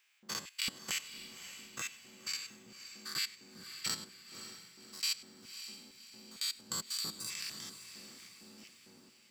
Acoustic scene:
kitchen